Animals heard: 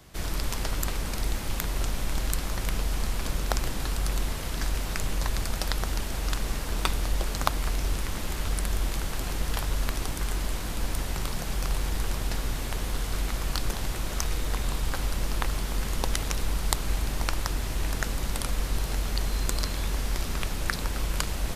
Black-throated Green Warbler